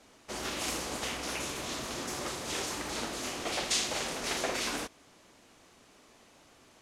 Large drops of rain falling into puddles on the ground. Recorded with a Tascam DR100 recorder. Processed in Audacity (high-pass and noise reduction).
drops, puddles, rain